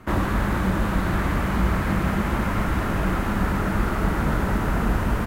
Ambience from Buchheim, Köln on a calm night. There comes an ambulance on the distance, a bit of traffic, a plane passes by close and also a train.